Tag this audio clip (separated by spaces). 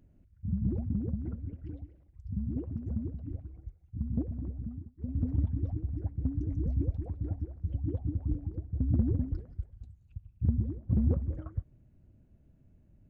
Poison videogame Bubbles